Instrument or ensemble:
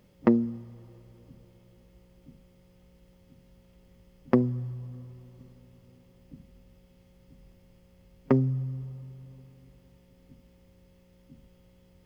electric guitar